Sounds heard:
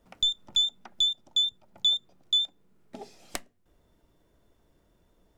typing, domestic sounds and home sounds